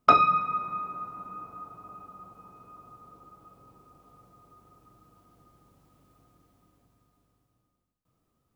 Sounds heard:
piano, keyboard (musical), musical instrument, music